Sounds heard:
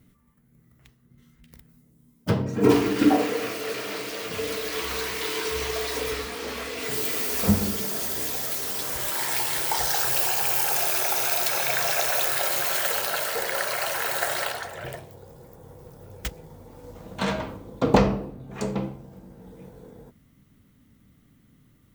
running water, toilet flushing, window open close